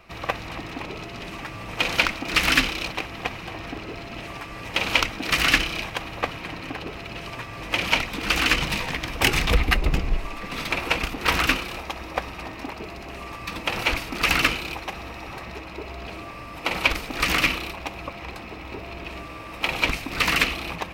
Printer, Very Close, A
A raw recording of a MultiXPress X7400GX printer. The recorder was placed on the output board where the paper leaves the machine. As such, it picks up the vibrations of the machine significantly, making it appear louder.
An example of how you might credit is by putting this in the description/credits:
The sound was recorded using a "H1 Zoom V2 recorder" on 22nd September 2016.